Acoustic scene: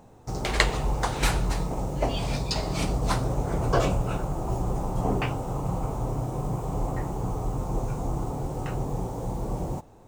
elevator